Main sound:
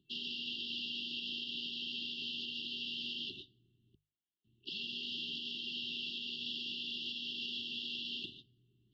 power drill